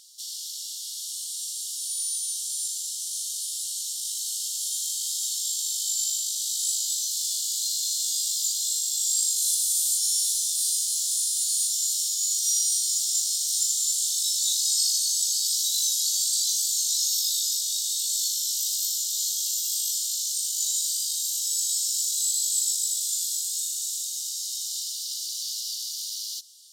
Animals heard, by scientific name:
Neotibicen canicularis